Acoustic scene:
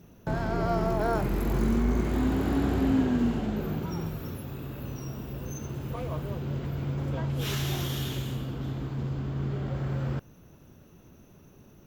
street